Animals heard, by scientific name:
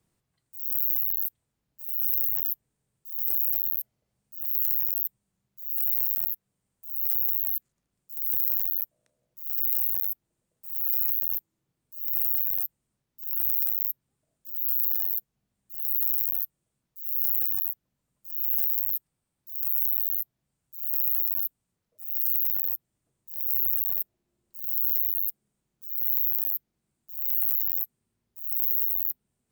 Uromenus elegans